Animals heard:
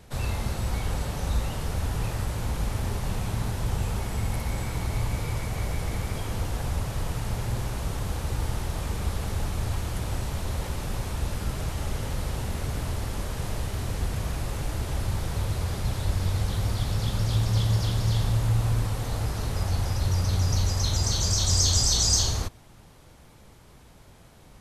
Ovenbird, White-breasted Nuthatch